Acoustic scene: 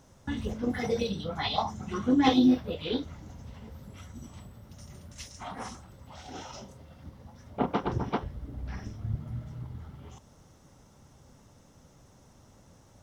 bus